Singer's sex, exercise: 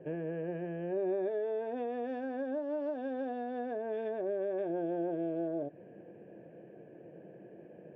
male, scales